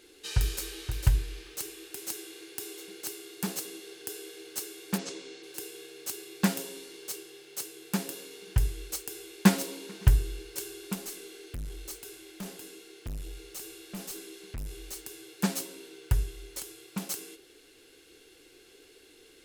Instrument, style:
drum kit, jazz